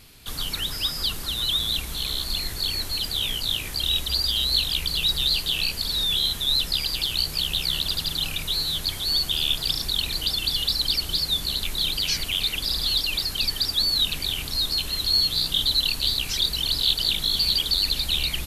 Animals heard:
Erckel's Francolin, Eurasian Skylark, Hawaii Amakihi